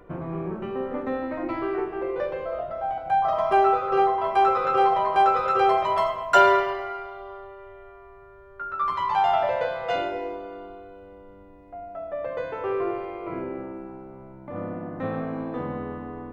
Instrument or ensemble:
solo piano